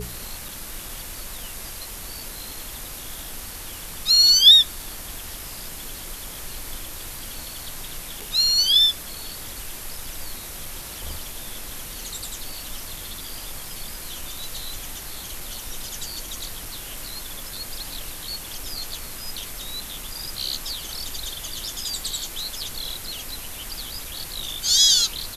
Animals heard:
Eurasian Skylark, Hawaii Amakihi, Warbling White-eye